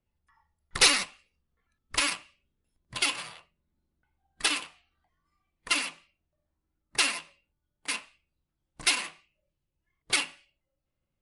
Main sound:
bicycle